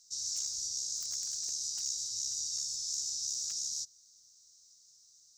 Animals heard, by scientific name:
Megatibicen dealbatus